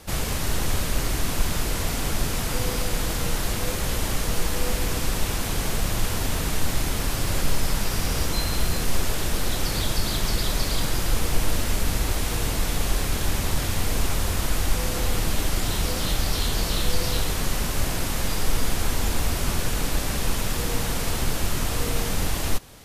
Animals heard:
Black-throated Green Warbler, Mourning Dove, Ovenbird